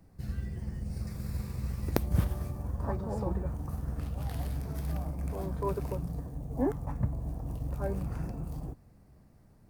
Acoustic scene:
car